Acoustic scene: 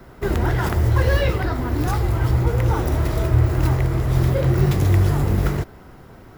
residential area